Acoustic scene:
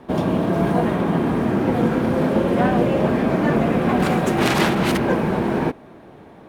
subway